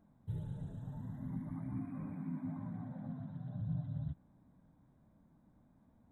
Sci-Fi Ambient Sounds
I decided to make some Sci-Fi (Forbidden Planet) inspired ambient sounds and I came up with this. I used Harmor from Image-Line to create these sounds. I hope you like it!